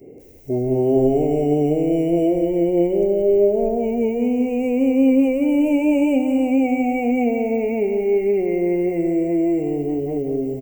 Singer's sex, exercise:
male, scales